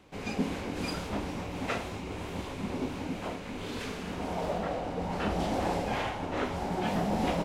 On the way from Jakarta (Indonesia) by train. Recorded inside by ZOOM F4 and Sennheiser MKH 8060.